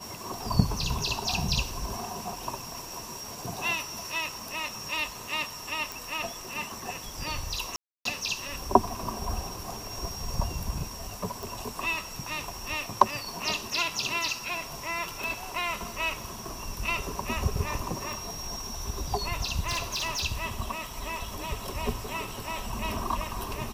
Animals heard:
Cinnamon Bracken-Warbler, Silvery-cheeked Hornbill